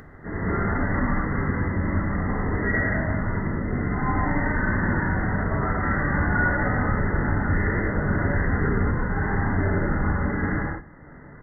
College Ambiance
Lunch break ambiance at a college campus: Various muffled conversations, movement. Heavy crowd noise. Recorded with Zoom H4n recorder on an afternoon in Centurion South Africa, and was recorded as part of a Sound Design project for College. Was recorded on college campus during a lunch break.
ambiance, ambience, ambient, atmo, atmos, atmosphere, background, background-sound, campus, college, Lunch, owi